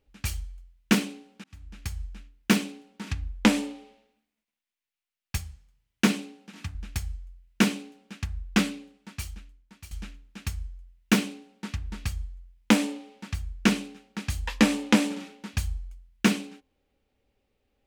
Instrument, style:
drum kit, hiphop